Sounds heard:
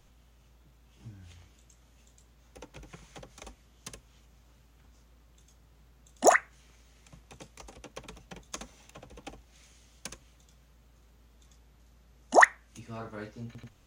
keyboard typing, phone ringing